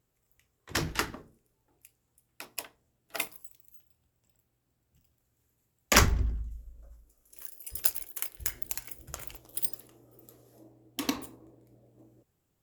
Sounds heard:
door open close, keychain, light switch